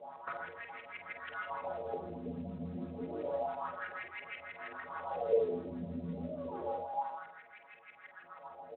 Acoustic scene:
restaurant